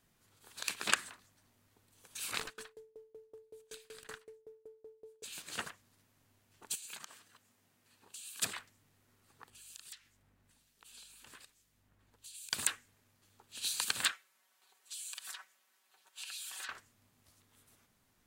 Flipping through a book
Book flipping. Reading a book.
book, paper, library, reading, booklet, words, page, pages, Flipping, papers